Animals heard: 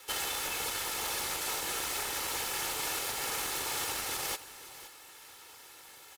Hermit Thrush